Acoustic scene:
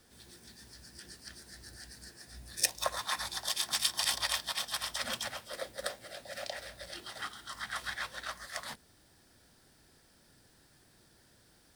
restroom